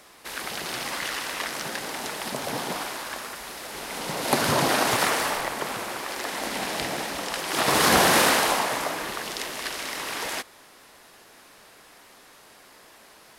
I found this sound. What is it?
Sea Waves Rocky Beach Walk
Clean, close XY stereo recording of sea waves crushing in a beach located in Preveza, Greece while walking. Footsteps on rocky sand are audible.
field-recording, footsteps, rocky-sand, sand, sea, sea-waves, walking, waves, waves-crushing